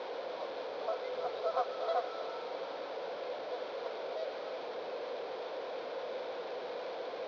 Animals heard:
Canada Goose